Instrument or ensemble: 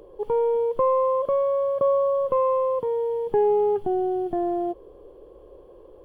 electric guitar